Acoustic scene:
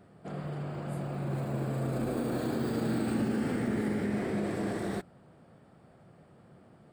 street